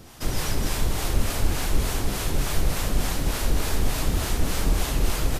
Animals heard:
Yellow-rumped Warbler